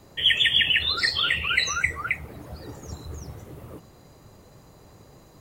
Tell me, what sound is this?
Spfd lake bird song
Bird song recorded at Springfield Lake in Springfield Missouri U.S.A.
ambience, birds, field-recording, nature, outdoors